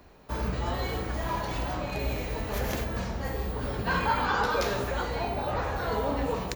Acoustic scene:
cafe